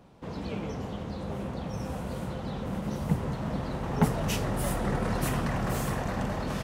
istanbul tram
On a street near Sultanahmet Square, the trams roll pass by, ringing bells to alert tourists of their presence. Recorded in June 2012 in Istanbul, Turkey using a Zoom H4. High-pass filter.